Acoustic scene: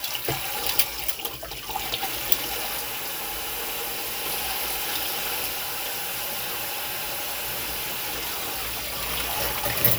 kitchen